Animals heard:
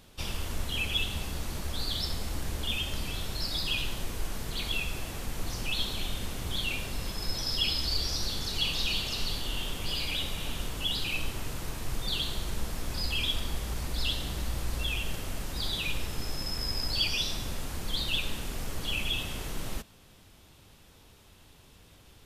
Black-throated Green Warbler, Ovenbird, Red-eyed Vireo, Scarlet Tanager